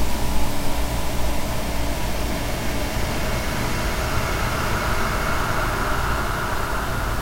getting a pen out of bag
the sound of retrieving a pen from within a messenger bag that closes with velcro